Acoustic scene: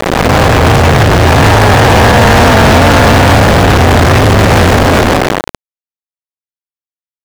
restaurant